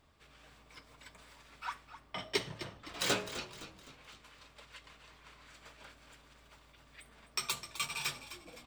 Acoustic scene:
kitchen